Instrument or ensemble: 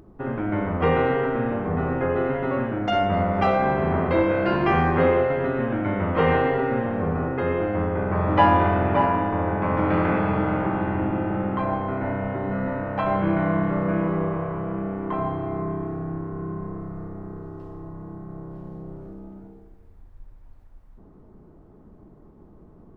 solo piano